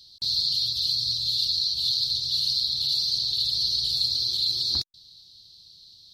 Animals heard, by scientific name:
Cyclochila australasiae